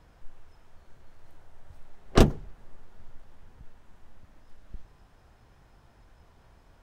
closing car door
close the door of a car, recorded from outside of the vehicle